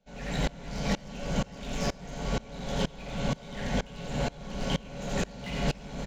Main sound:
pump